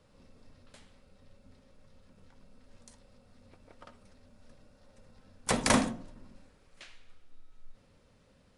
Punch Press, 10 Ton, Clip1
Kenco 10 ton punch press, forming and crimping a 3/4" diameter x 1.5" long steel cylindrical part on to a rubber hose. Recorded in mono with an Edirol R44 recorder and a Shure SM81 microphone.
factory, machine, metal, press, punch